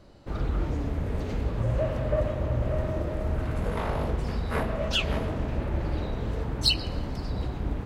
ambience - narrow street from above - ORTF wide cardioids AKG414
ORTF, recording, 414, field